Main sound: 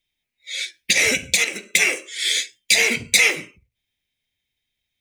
cough